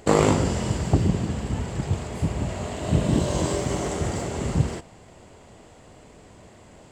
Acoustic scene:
street